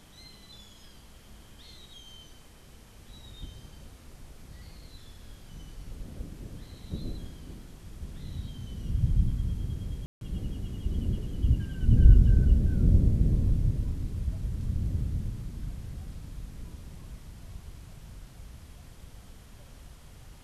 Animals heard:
Gray Hawk, Long-tailed Manakin